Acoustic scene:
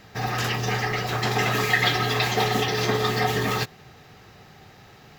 restroom